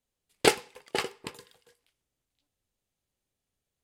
Throwing a piece of wood onto a concrete patio.